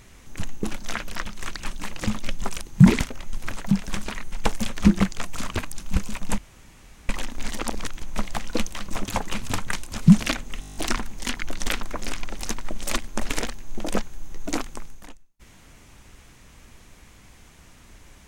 092207 - listerine clean
Bottle of orange Listerine being manipulated in a pretty wonky manner. Recorded in stereo on a Micro Track field recorder.